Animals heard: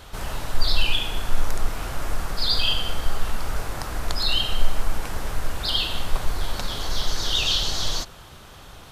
Ovenbird, Red-eyed Vireo